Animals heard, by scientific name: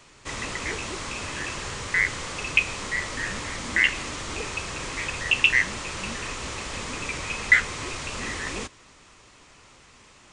Boana bischoffi, Leptodactylus latrans, Sphaenorhynchus surdus